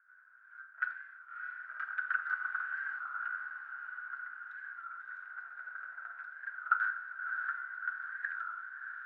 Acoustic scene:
kitchen